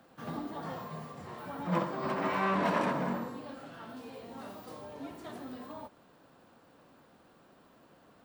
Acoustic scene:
crowded indoor